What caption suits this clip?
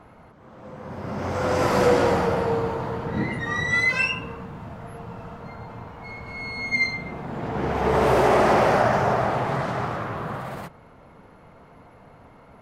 #5 Once upon a time in 'De Kanaalzone'
A mixture of transportation sounds: a truck driving by, a diesel locomotive coming to a halt, gas escaping from a valve, mechanical rattles...
rattle, Harbor, squeak, train, truck, traffic, transport